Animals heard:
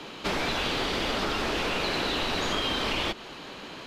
Blue Jay, Red-eyed Vireo, Tufted Titmouse, Winter Wren